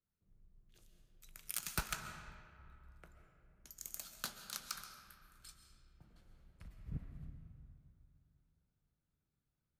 Me standing on broken glass. Useful for broken bones etc.
crunching, Glass, broken, cracking